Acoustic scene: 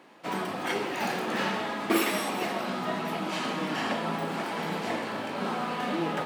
restaurant